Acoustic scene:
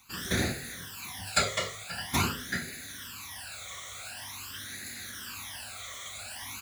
kitchen